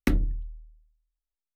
WATERKICK FOLEY - HARM LOW 06
Bass drum made of layering the sound of finger-punching the water in bathtub and the wall of the bathtub, enhanced with lower tone harmonic sub-bass.
foley, bassdrum, percussion